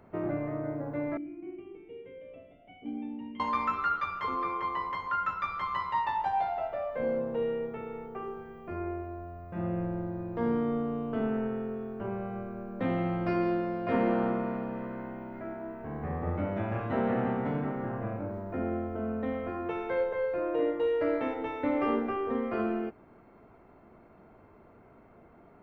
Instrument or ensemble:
solo piano